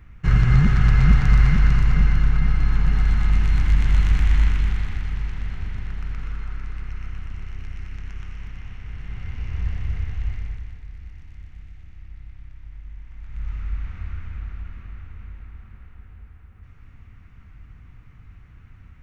synthesised ambience001
An ambient drone created with a combination of Native Instruments Massive and some processing of drum samples. My first ever attempt at making ambience.
ambience, creepy, dark, delay, drone, mono, processed, reverb, synthesis, synthesised, synthesized